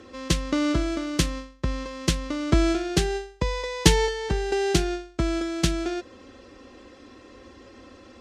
EDM Dance
I made using Synth Chords with Electronic Beats and 135 BPM. I run through Chrome Music Lab in Song Maker